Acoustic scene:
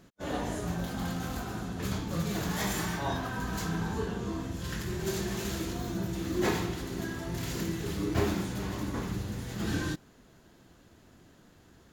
restaurant